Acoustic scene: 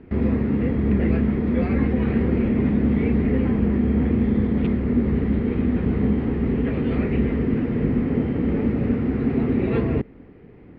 subway